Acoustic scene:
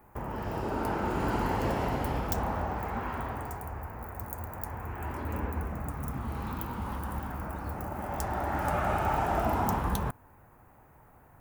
street